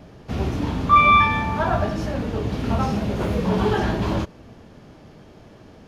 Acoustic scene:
cafe